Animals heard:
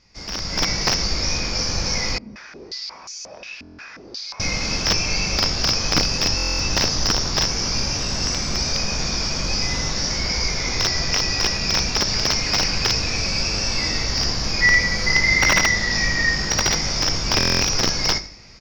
Black-faced Antthrush, Buff-breasted Wren, Hauxwell's Thrush, Thrush-like Wren